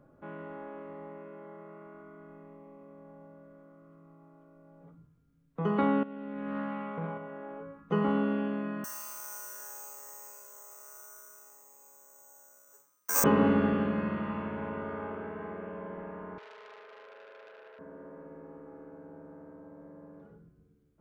Upright Piano Dark Random 6
Playing around trying to make dark atmospheres with an upright piano. Recorded with RODE NT4 XY-stereo microphone going into MOTU Ultralite MK3.
close-mic, Rode-NT4, upright-piano, xy-stereo